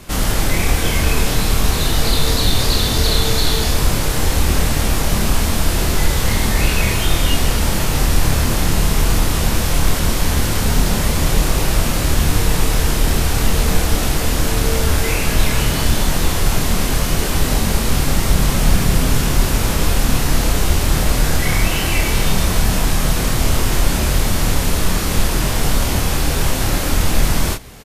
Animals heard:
Ovenbird, Swainson's Thrush